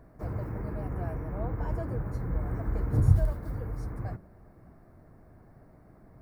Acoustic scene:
car